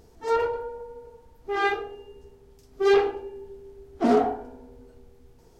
Metal Rub 3
Rubbing a wet nickel grate in my shower, recorded with a Zoom H2 using the internal mics.
resonant, nickel, rub, metal